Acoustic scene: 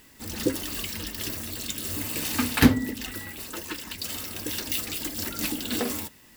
kitchen